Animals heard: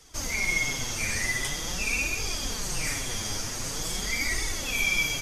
Amazonian Grosbeak, Hauxwell's Thrush, unidentified bird